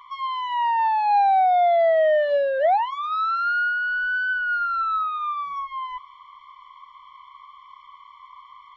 Police Car Siren USA
The dreaded sound of a police car before you get pulled over. Recorded on an iPad using an Audio Technica boom mic.
Getting-pulled-over, Police-pull-Over, Police-Car, Police-Siren